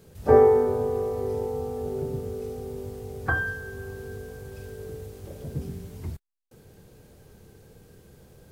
Piano Chord G
Some snippets played while ago on old grand piano
grandpiano, major, chord, piano